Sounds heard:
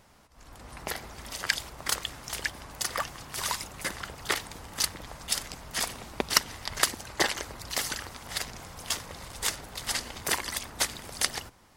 splash and splatter, liquid